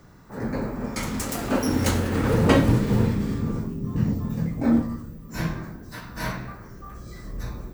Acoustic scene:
elevator